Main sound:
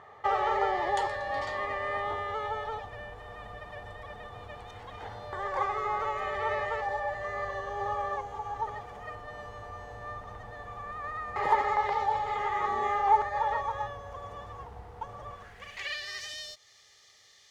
mosquito